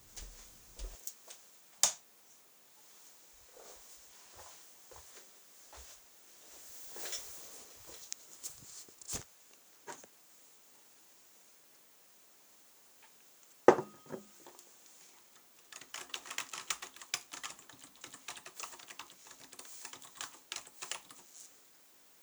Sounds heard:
cutlery dishes, footsteps, keyboard typing, light switch